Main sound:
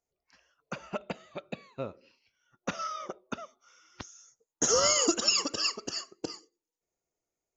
cough